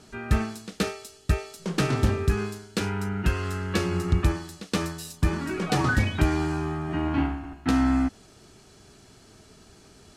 Piano Piece with Drums
Sample, Song, Piano, Original, Music